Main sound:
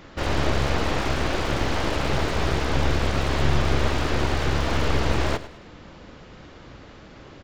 fan